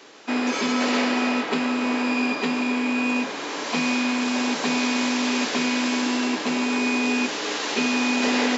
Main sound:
slide rail